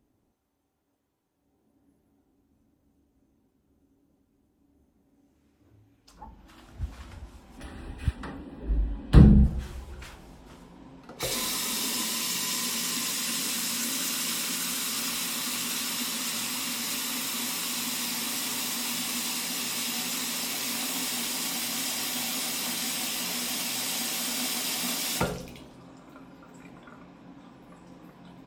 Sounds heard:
door open close, footsteps, running water